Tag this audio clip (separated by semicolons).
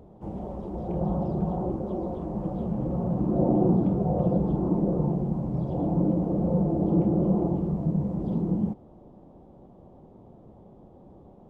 ambience; apino; car; fieldrecording; Kaszuby; noise; plane; Poland; rural; street; sunday; village